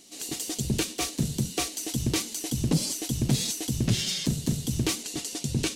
another jungle drum beat....twisted chopped bounced cut